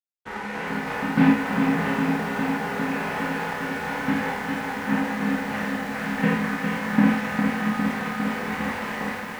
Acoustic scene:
restroom